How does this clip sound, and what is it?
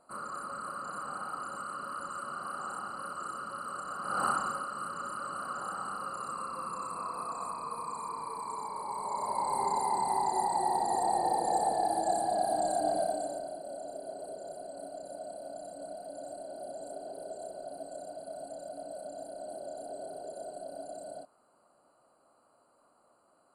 Strange sounds of bugs.